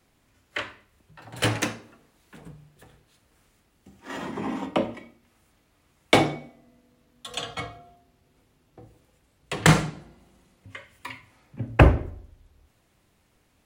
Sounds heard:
door open close, microwave, wardrobe drawer open close